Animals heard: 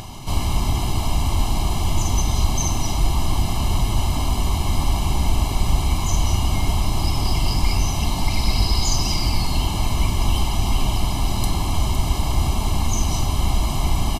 Black-headed Grosbeak, Chestnut-backed Chickadee, Hermit Warbler, Orange-crowned Warbler